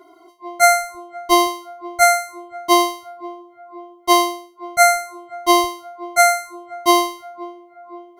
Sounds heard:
ringtone, telephone, alarm